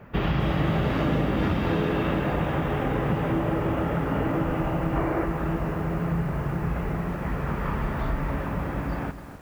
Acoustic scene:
residential area